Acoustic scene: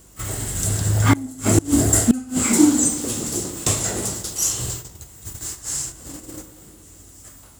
elevator